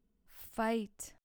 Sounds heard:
female speech and woman speaking, speech, human voice